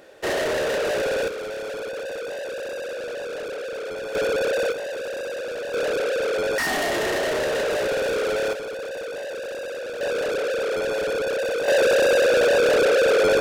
Distorted sin wave scream 1 [LOUD]
sine, distortion, vst, sfx, flstudio, noisy, distorted, loud, experimental, hardcore, gabber, noise, dark, hard, processed